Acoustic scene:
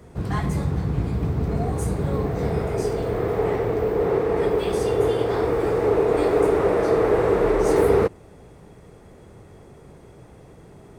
subway